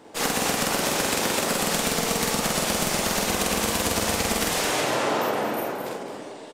Authentic M60 Firing
This is a real M60 machine gun being fired.
Fire, Gun, Gunshot, Machine, Shot